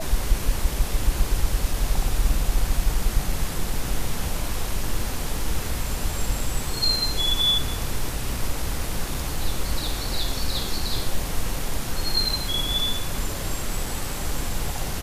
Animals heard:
Black-capped Chickadee, Golden-crowned Kinglet, Ovenbird